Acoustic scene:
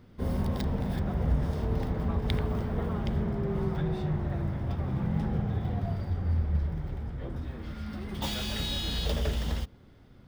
bus